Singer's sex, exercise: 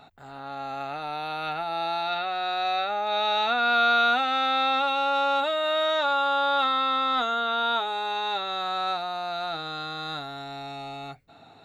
male, scales